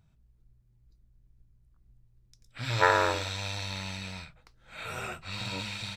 26-angry fox
angry fox sound
angry, anger, fox